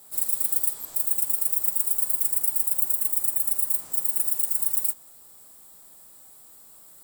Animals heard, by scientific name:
Tettigonia viridissima